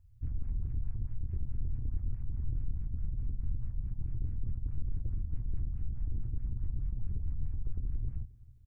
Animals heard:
Black-throated Green Warbler, Ovenbird, Red-eyed Vireo